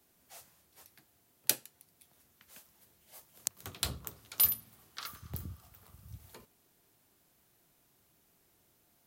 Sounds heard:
door open close, footsteps, light switch